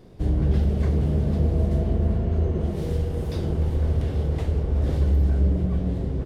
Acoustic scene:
bus